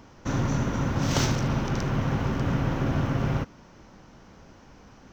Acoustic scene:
bus